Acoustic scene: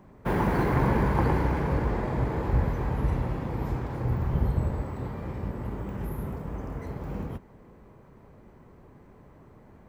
street